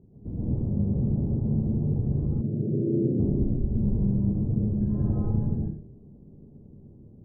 Moored Boat Metal Grinding, Groaning & Creaking
Recording of an dilapidated boat on an old mooring in the Thames, London, UK.
boat, creak, groan, iron, metal, metallic, mooring, river, scrape, steel, thames